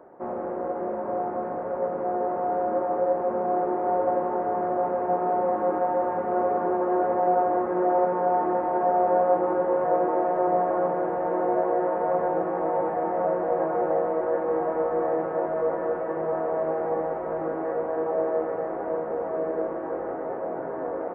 Dark Ambient 017
atmosphere, soundscape, ambience, dark, ambient, background, atmos, background-sound